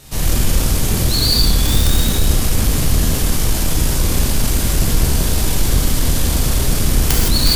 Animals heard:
Eastern Wood pewee